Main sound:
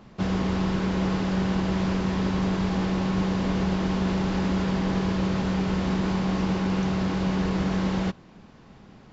pump